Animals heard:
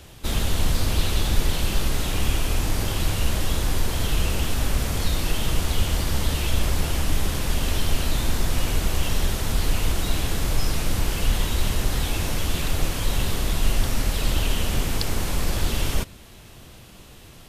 Red-eyed Vireo